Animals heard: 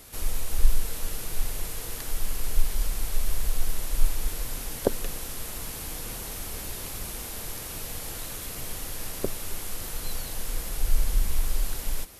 Hawaii Amakihi